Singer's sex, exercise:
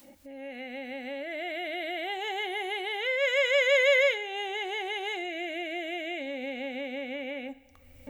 female, arpeggios